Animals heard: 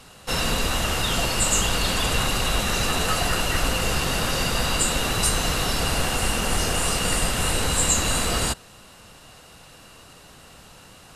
Rufous-capped Warbler